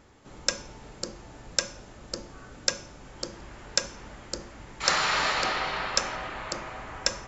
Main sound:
valve